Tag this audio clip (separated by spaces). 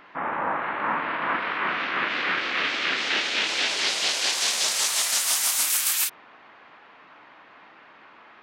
abstract digital effect electronic fade fade-in future fx modulation noise pitch riser sci-fi sfx sound-design sound-effect sounddesign soundeffect uplift